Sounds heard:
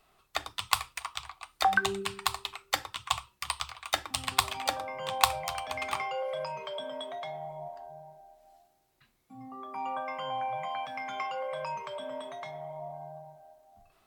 keyboard typing, phone ringing